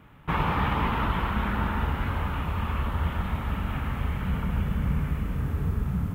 BMW 420D Gran Coupe exterior passby 140kmph high rpm stereo ORTF 8040
This ambient sound effect was recorded with high quality sound equipment and comes from a sound library called BMW 420D Gran Coupe which is pack of 72 high quality audio files with a total length of 166 minutes. In this library you'll find various engine sounds recorded onboard and from exterior perspectives, along with foley and other sound effects.
diesel, drive, driving, exterior, high, motive, vehicle, very, whoosh